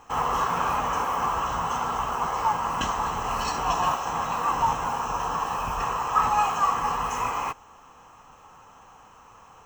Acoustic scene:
park